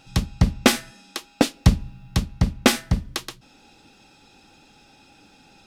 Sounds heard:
drum kit, percussion, musical instrument, music